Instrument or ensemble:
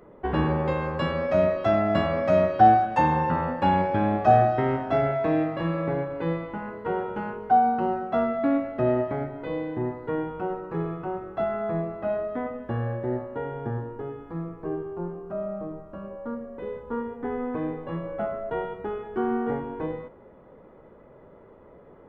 solo piano